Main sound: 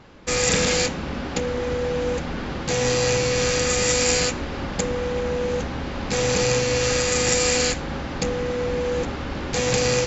slide rail